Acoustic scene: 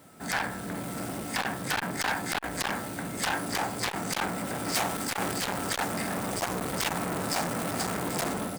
kitchen